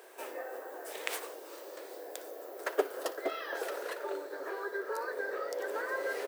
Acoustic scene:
car